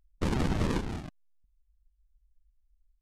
Fire - [Rpg] 1
shot, flame, fire, efx, sound-effect, rpg, sfx, sound-design, fx, ct, game-sfx, burn, free, game